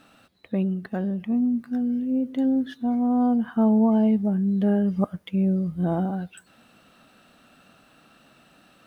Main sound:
sigh